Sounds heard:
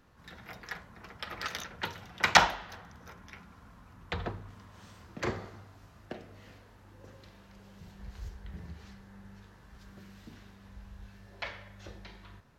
door open close, footsteps